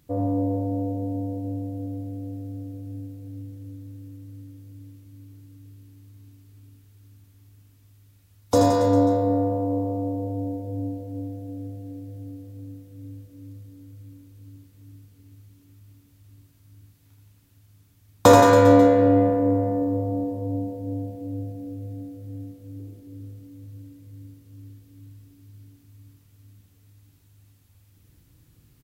knock pot cover heavy
test my recorder by cellphone and pot cover
bang, hit, kitchen, lid, metal, pot, stainless, steel